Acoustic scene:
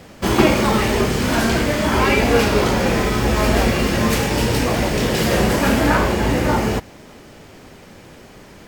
crowded indoor